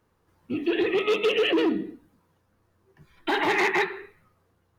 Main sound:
throat clearing